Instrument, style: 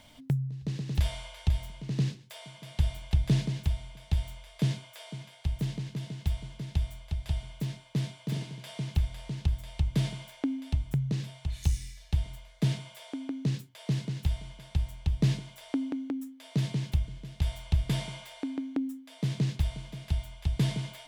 drum kit, rock